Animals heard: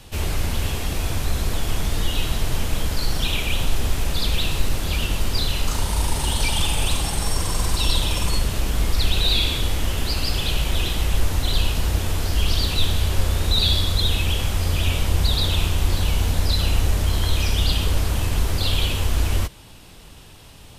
Black-throated Green Warbler, Blue-headed Vireo, Eastern Wood pewee, Red Squirrel, Red-eyed Vireo